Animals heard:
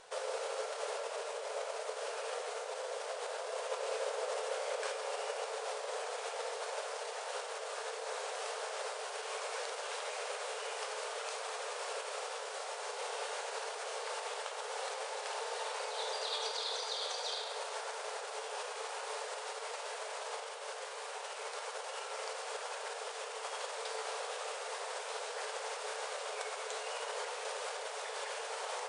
Ovenbird